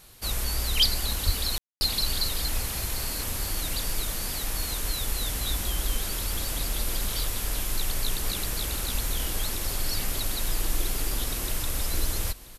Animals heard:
Eurasian Skylark